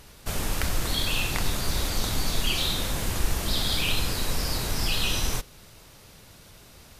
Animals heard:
Black-throated Blue Warbler, Ovenbird, Red-eyed Vireo